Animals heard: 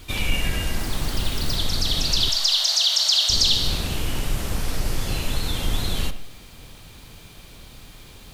Ovenbird, Red-eyed Vireo, Veery, Wood Thrush